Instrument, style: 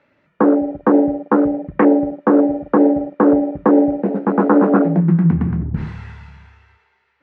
drum kit, punk